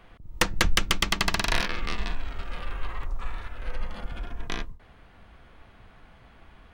A marble dropped onto a desk, rolls a bit, hits an edge and stops. The original recording has been edited to improve and lengthen sound.
rolling, marble